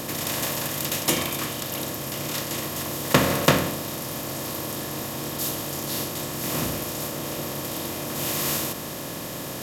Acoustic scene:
kitchen